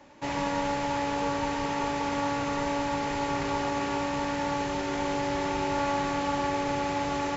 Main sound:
fan